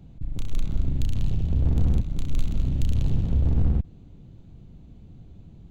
sound-design created from processing detritus so that it sounds like a sustained rhythmic pad; made with Adobe Audition
electronic, sound-design, rhythmic, dark, loop, ambient, industrial, pad